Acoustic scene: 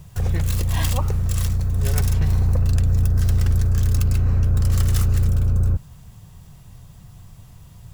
car